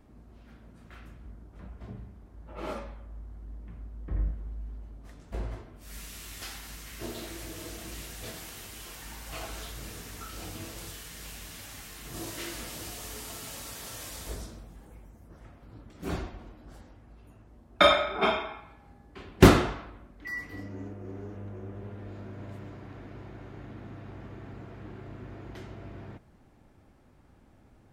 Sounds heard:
cutlery dishes, footsteps, microwave, running water, wardrobe drawer open close